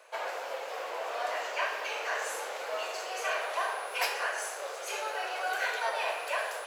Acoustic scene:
subway station